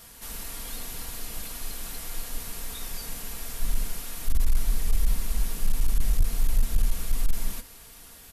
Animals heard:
Hawaii Amakihi